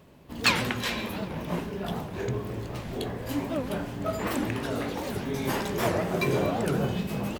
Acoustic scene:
crowded indoor